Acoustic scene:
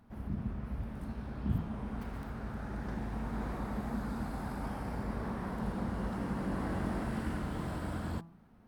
residential area